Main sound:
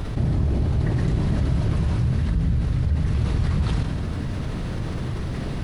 thunder